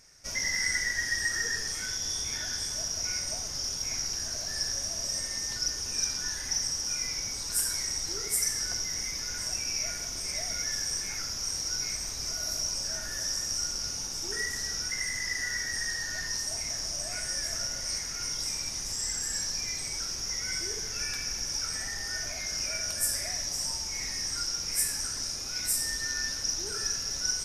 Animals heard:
Amazonian Motmot, Black-faced Antthrush, Cinereous Tinamou, Gray Antbird, Hauxwell's Thrush, Plain-throated Antwren, Plumbeous Pigeon, Screaming Piha, White-throated Toucan, unidentified bird